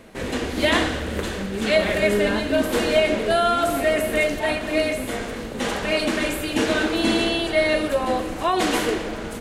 female voice selling lottery tickets in Sierpes St, Seville. Recorded with Olympus LS10, with internal mics. This sound was registered during the filming of the documentary entitled 'El caracol y el laberinto' (The Snail and the labyrinth), directed by Wilson Osorio for Minimal Films